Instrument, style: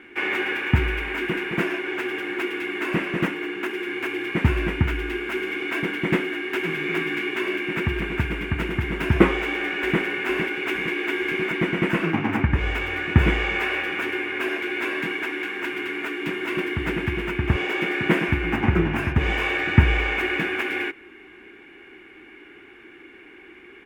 drum kit, jazz